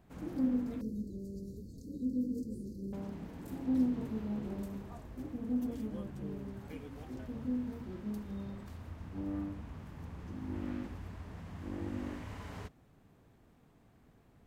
Ambiance in the streets of Copenhagen, with cars passing. A tuba player practises somewhere
city, street, voice, field-recording, ambiance, tuba, streetnoise